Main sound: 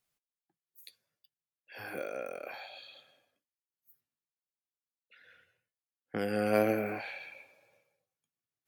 sigh